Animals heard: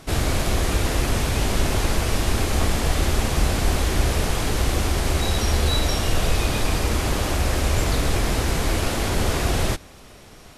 Song Sparrow